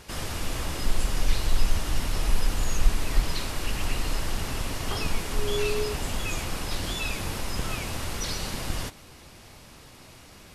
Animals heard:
Black-headed Saltator, Brown Jay, White-tipped Dove